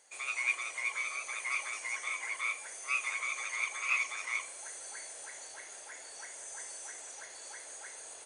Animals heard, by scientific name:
Boana albomarginata, Leptodactylus notoaktites